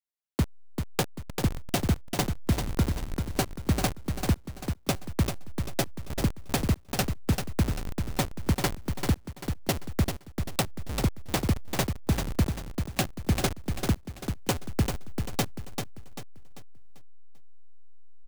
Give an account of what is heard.
Drifting 2nd
Improved version of the previous sound. I focused on making a nice bassdrum thumb. cheers!
delay, synthesizer, choir, atmospheric, kickdrum, 100-bpm, organic, chillout, pad, glitch, drumloop, drum, loop